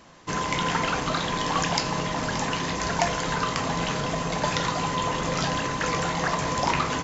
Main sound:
pump